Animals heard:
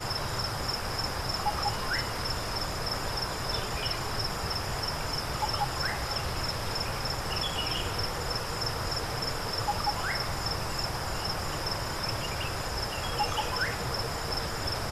Slate-colored Boubou